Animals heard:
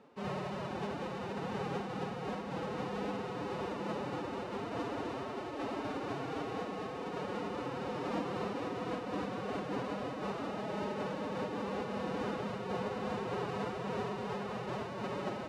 Black-throated Green Warbler, Golden-crowned Kinglet